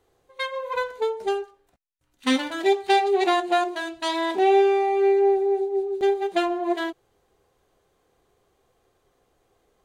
Cuban Style Saxophone Loop
A few samples of a saxophone from Logic Pro X I made into one loop. Good for jazz or lo-fi.